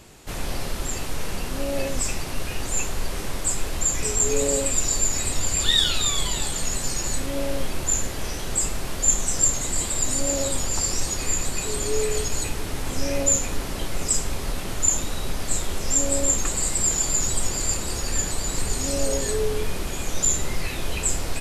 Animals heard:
Roadside Hawk, Scrub Tanager, White-tipped Dove, unidentified bird